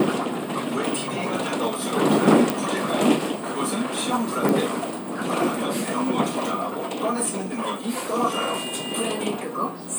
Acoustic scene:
bus